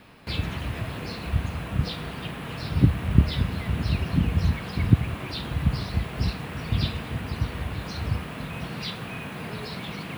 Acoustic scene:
park